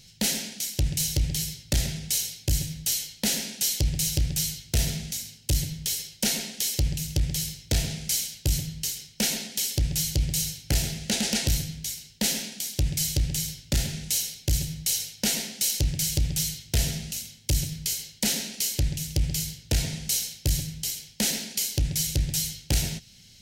Created on Ableton.
Used NI Studio Drummer Garage Kit w/custom effect rack to give it a gritty, tape-y sound.
Do with it as you please.
drum-loop, amen-break, hip-hop, 80-bpm, lo-fi, drums, loop